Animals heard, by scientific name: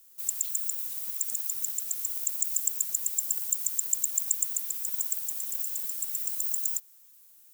Decticus albifrons